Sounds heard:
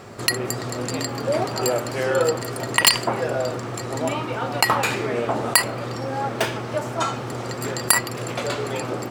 chink and clink, glass